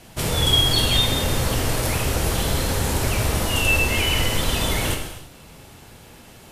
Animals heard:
Black-headed Grosbeak, Hermit Thrush